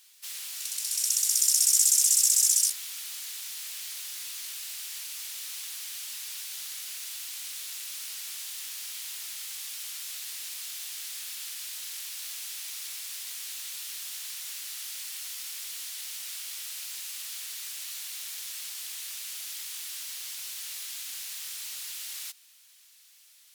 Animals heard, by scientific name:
Chorthippus biguttulus